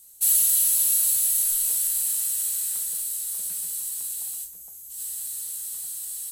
Sound of a pressure drop. Sound recorded with a ZOOM H4N Pro.
Son d’une baisse de pression. Son enregistré avec un ZOOM H4N Pro.